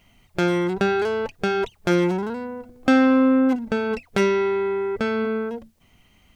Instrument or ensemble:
acoustic guitar